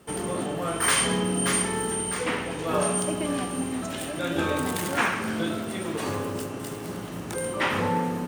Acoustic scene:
cafe